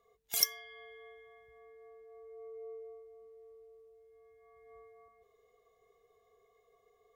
unsheathe sword anime like
unsheathe sword but Anime-like effect
anime, unsheathe, dreamlike, metal, samurai, knife, hit, desenvainar, medieval, impact, sword